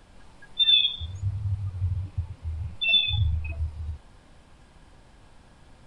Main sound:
bird chirp